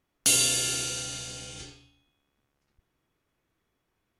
splash hit 2 cut
This was slightly tapped on my 17" ride cut off by hand again
crash, cymbal, e, funk, heavy, hit, ride